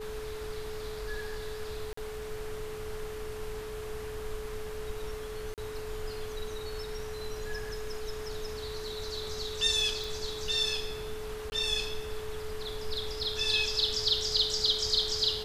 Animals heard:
Blue Jay, Ovenbird, Winter Wren